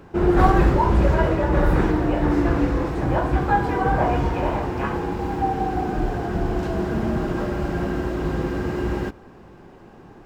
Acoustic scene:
subway